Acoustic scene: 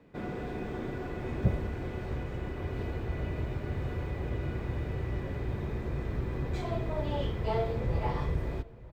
subway